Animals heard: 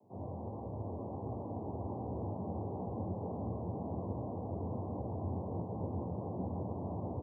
Red-eyed Vireo, Wood Thrush